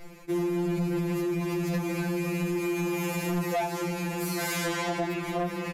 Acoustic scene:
subway station